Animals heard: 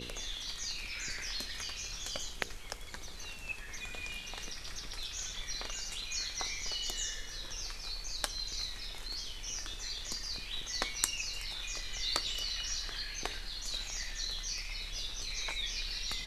Apapane, Iiwi